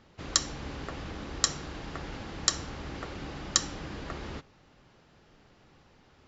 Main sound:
valve